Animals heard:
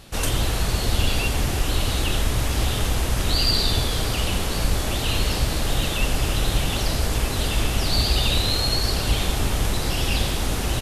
Eastern Wood-Pewee, Red-eyed Vireo